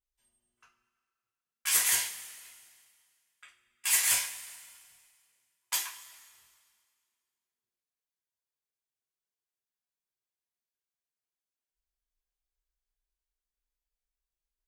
mossberg .12 gauge pump
pumping mossberg500 .12 gauge pistol grip pump
chambering, reload, sounds